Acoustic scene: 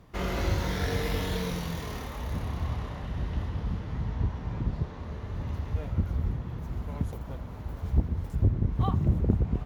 residential area